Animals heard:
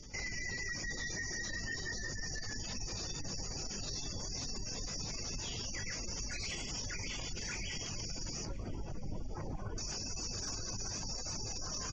Buff-breasted Wren, Buff-throated Saltator, Gilded Barbet, Mealy Parrot, Rufous-fronted Antthrush